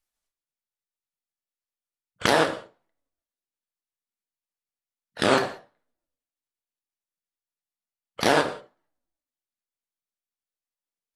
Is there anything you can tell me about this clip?
Impact wrench - Start 4
Unbranded impact wrench started four times in the air.
motor, pneumatic, pneumatic-tools, tools, work